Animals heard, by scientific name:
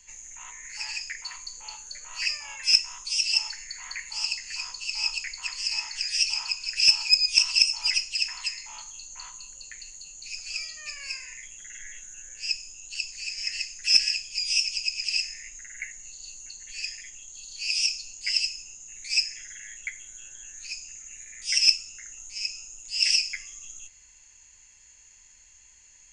Dendropsophus minutus, Dendropsophus nanus, Physalaemus albonotatus, Pithecopus azureus, Scinax fuscovarius